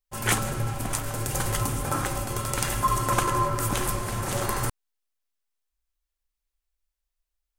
Metal Hand Fence
Metal is dead labor made permanent. Its resonance is the result of many workers' toil and intelligence struggling over a product that will belong to someone else. The urban environs sounds out this secret fact of social life; the real trick is learning how to hear it.
Recorded with a Tascam Dr100mkii.